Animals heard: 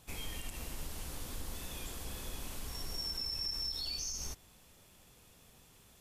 Black-throated Green Warbler, Blue Jay, Red-eyed Vireo, Wood Thrush